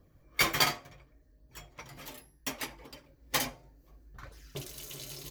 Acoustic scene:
kitchen